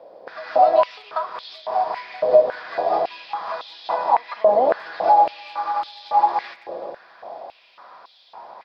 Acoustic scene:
car